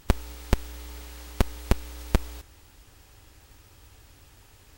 Click C;ick
Ah Gee..... These are random samples I recorder and am such a lazy I don't want to sort them out....
1 - Could be my Modified Boss DS-1 Distortion Pedal (I call it the Violent DS - 1) (w/ 3 extra Capacitors and a transistor or two) Going throught it is a Boss DR 550
2 - A yamaha Portasound PSS - 270 which I cut The FM Synth Traces too Via Switch (that was a pain in my ass also!)
3 - A very Scary leap frog kids toy named professor quigly.
4 - A speak and math.......
5 - Sum yamaha thingy I don't know I just call it my Raver Machine...... It looks kinda like a cool t.v.